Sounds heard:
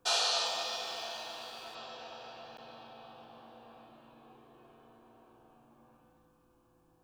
crash cymbal, cymbal, percussion, musical instrument, music